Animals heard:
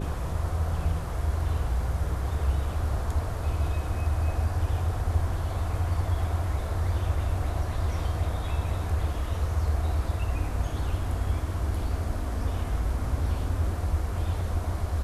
Northern Cardinal, Red-eyed Vireo, Tufted Titmouse, unidentified bird